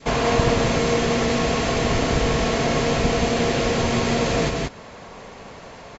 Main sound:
fan